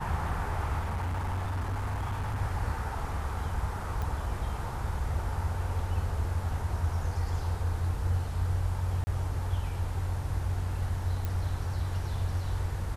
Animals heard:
Baltimore Oriole